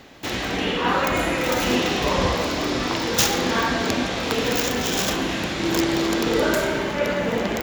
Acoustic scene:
subway station